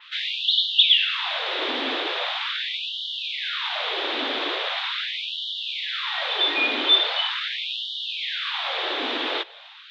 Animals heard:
Hermit Thrush, Red-eyed Vireo